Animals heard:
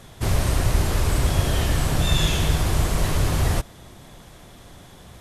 Blue Jay